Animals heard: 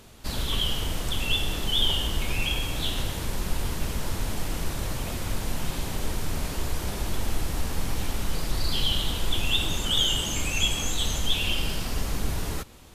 Black-and-white Warbler, Mourning Warbler, Scarlet Tanager